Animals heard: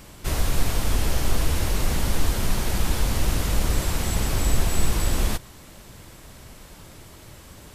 Golden-crowned Kinglet